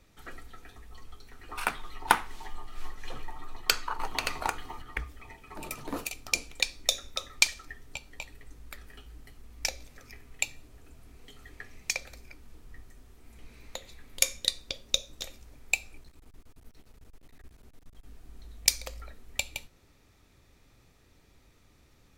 Italian coffee maker moka complete preparation
Complete preparation of a coffe with an italian Bialetti coffee-maker